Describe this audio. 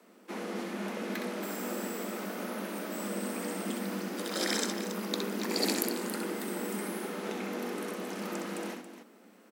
water fountain
This represent a sound caused by a young man pressing a footswitch to drink some water from a fountain and then take out his foot.
Ambience sound and sound of action is perceived.
drink, campus-upf, fountain, water, switch